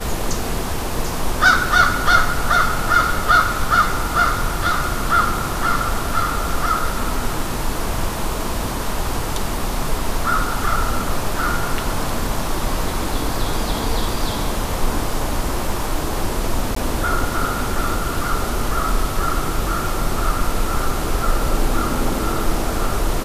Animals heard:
American Crow, Ovenbird